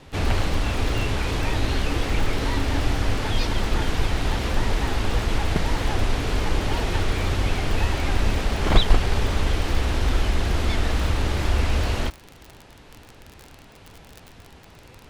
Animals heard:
Chinese Hwamei, Hawaii Amakihi